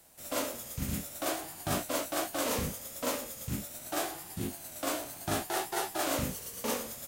Catchy beat with an awesome end